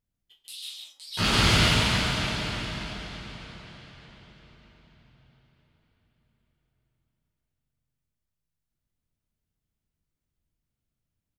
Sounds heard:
explosion